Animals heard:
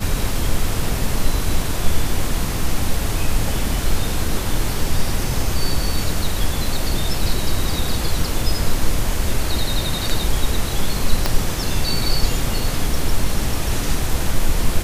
Black-capped Chickadee, Black-throated Green Warbler, Swainson's Thrush, Winter Wren